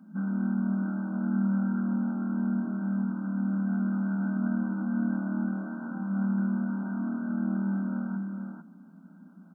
Forest Meditation
Deep meditation, flow and wind, a moment to myself.